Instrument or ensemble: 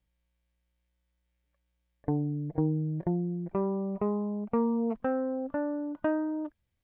electric guitar